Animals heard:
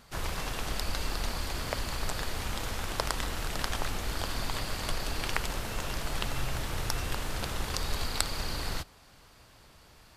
Pine Warbler, Red-breasted Nuthatch